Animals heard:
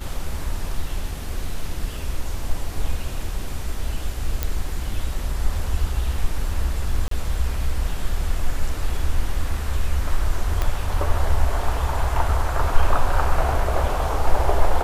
Red-eyed Vireo